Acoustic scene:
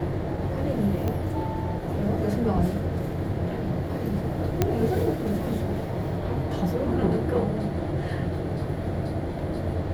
elevator